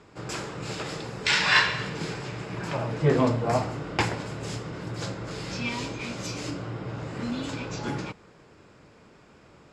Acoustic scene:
elevator